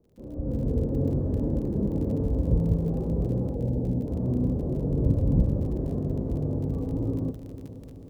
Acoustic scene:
street